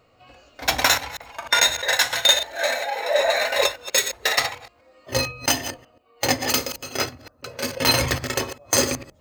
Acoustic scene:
kitchen